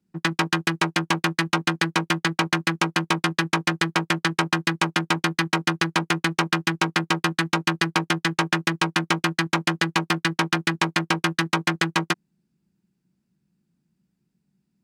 Some recordings using my modular synth (with Mungo W0 in the core)
Mungo, Synth